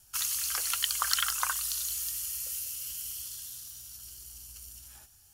soda pour into plastic cups
cups, into, plastic, pour, soda